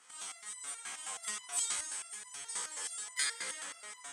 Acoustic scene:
cafe